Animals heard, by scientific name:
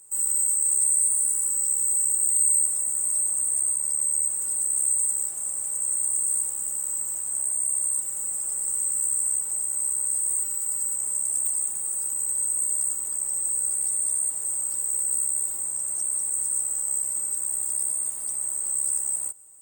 Pteronemobius heydenii